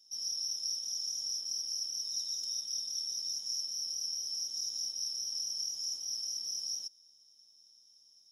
Recorded early September 2016, midnight, Kashiwa, Japan. Equipment: Zoom H2N on MS stereo mode.
ambience, ambient, bugs, cicadas, crickets, field-recording, japan, late-summer, nature, night, quiet, town, traffic, village, walk